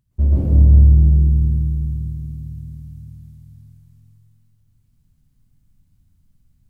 SRBD RTOM3 001
Drum kit tom-toms sampled and processed. Source was captured with Electrovice RE-20 through Millennia Media HV-3D preamp and Drawmer compression. These SRBD toms are heavily squashed and mixed with samples to give more harmonic movement to the sound.
tom, sample, drum, kit, toms, drums, real